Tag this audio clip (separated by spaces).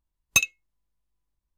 Annoying Clang Instrument